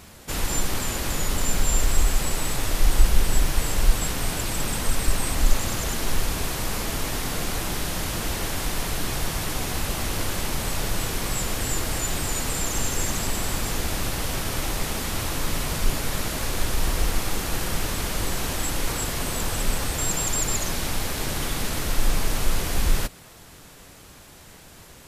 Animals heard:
Golden-crowned Kinglet